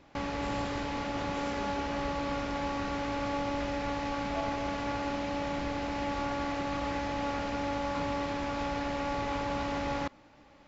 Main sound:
fan